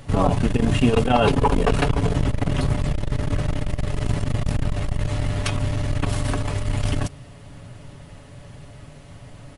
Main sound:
speech